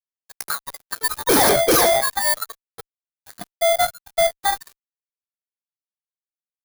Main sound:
cough